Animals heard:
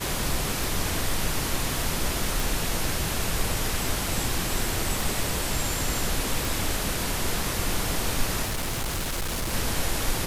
Golden-crowned Kinglet